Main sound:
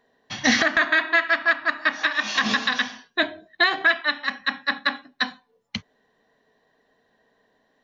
laughter